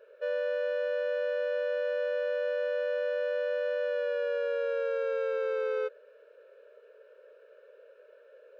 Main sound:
crying